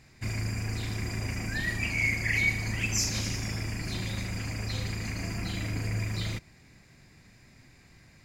garden heighborhood two cars
neigborhood atmo summer - birds close - cessna passing in distance - some voices far away -2cars
leaving and comming duration 1:45 min
AB, Austria, cars, field-recording, nature, neighbors